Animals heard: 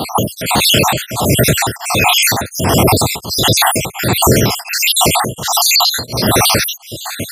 Black-throated Blue Warbler, Red-eyed Vireo, Unknown